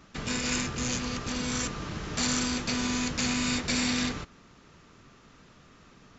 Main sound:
slide rail